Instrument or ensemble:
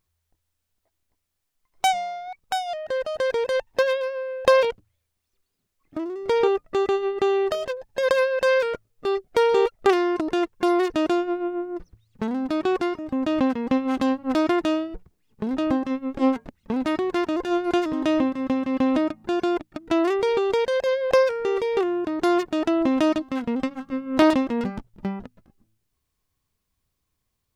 acoustic guitar